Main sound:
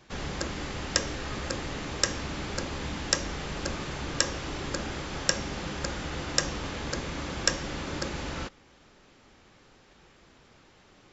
valve